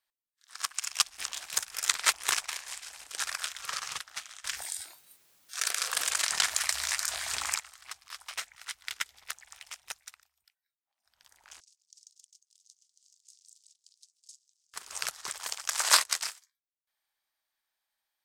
Gore Cabbage
Cabbage sound being squished, twisted and ripped.
Recorded and performed by students of the Animation and Video Games career from the National School of Arts of Uruguay, generation 2021, during the Sound Design Workshop.
Gear:
Oktava MK-12
Zoom H4n
Format:
digest, crunch, flesh, squash, squish, guts, gush, egg, cabbage, cocoon, splat, splatter, monster, bones, eat, gore, blood